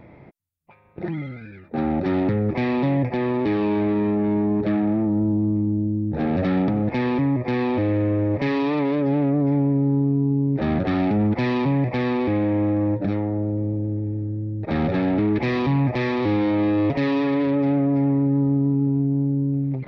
Is it D Sharp G Sharp or F Sharp
Electric guitar low distortion blues style based on D Sharp, G Sharp and F Sharp (you pick)
blues, electric, notes, sharp, guitar